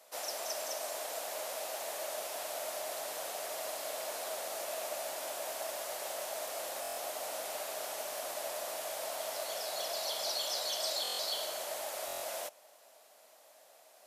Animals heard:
Blackburnian Warbler, Ovenbird